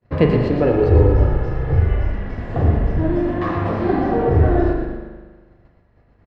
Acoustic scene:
cafe